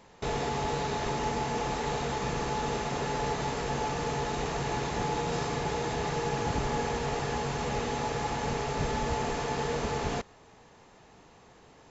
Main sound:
fan